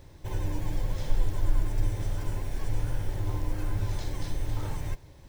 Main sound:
mosquito